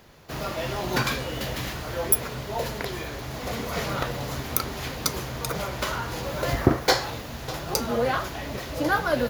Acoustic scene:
restaurant